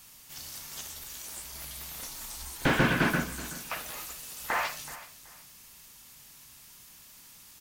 Home cooking.
Recorded: Iphone RODE with VideoMic microphone.
fry, cook, roast, kitchen, Cooking, oil, mixing, meat, food